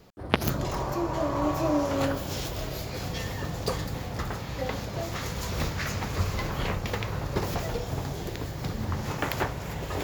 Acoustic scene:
elevator